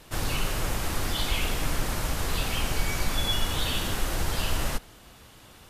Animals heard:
Hermit Thrush, Red-eyed Vireo